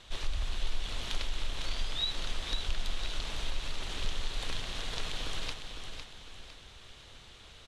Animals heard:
Hawaii Amakihi